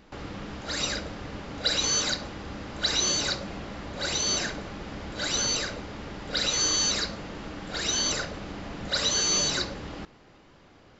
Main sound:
slide rail